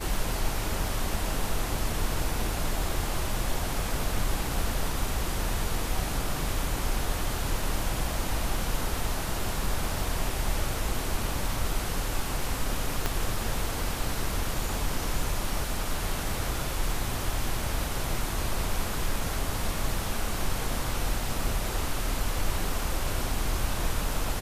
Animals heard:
Brown Creeper